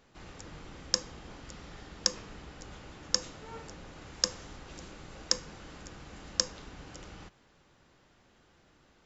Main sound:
valve